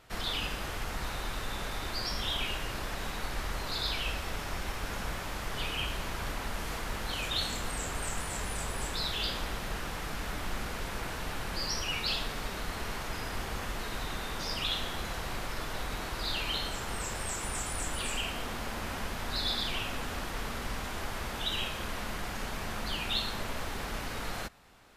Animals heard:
Blackburnian Warbler, Red-eyed Vireo, Winter Wren